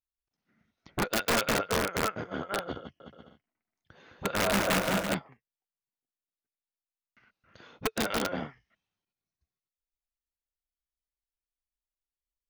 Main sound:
throat clearing